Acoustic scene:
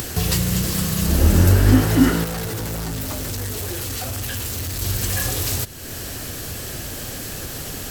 restaurant